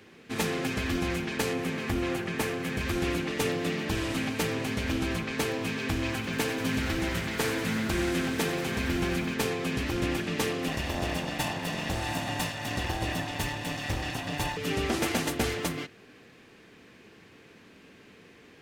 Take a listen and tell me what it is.
A music loop to be used in storydriven and reflective games with puzzle and philosophical elements.